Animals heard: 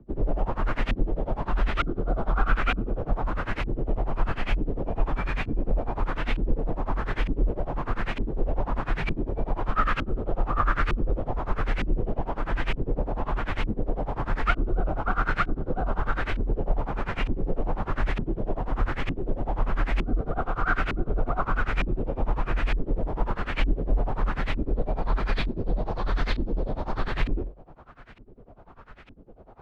American Crow, Ovenbird, Red-eyed Vireo, Tufted Titmouse